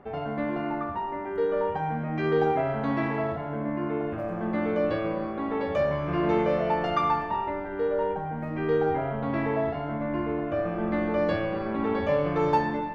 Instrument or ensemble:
solo piano